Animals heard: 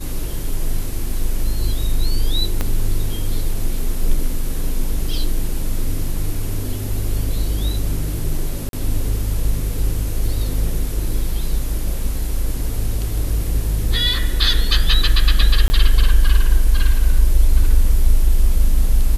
Erckel's Francolin, Hawaii Amakihi